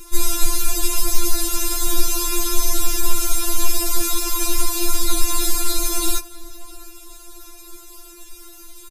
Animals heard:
Ovenbird